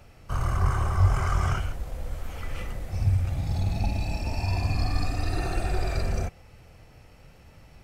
Growl + Cough
Suspense, Orchestral, Thriller
Orchestral, Thriller, Suspense